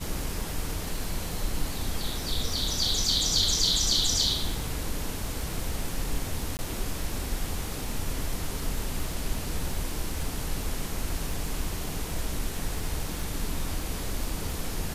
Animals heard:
Ovenbird, Winter Wren